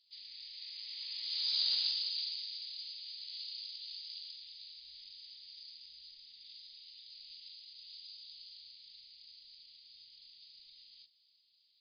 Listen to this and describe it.
Cars on street
ambience, car, cars, city, street, transport